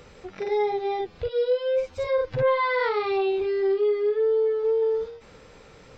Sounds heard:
singing, human voice